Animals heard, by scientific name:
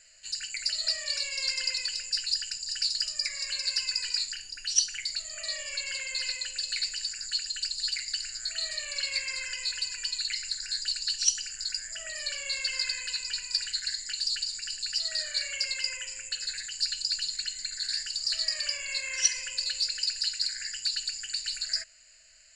Dendropsophus minutus, Dendropsophus nanus, Leptodactylus podicipinus, Physalaemus albonotatus, Pithecopus azureus